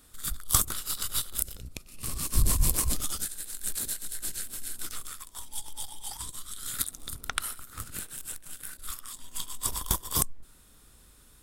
Brushing teeth
dental, cleaning, water, hygiene